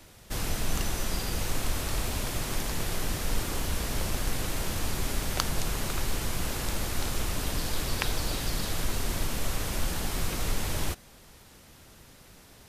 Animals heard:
Black-throated Green Warbler, Ovenbird